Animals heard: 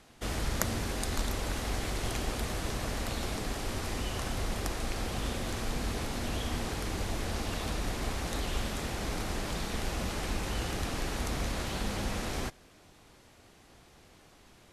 Red-eyed Vireo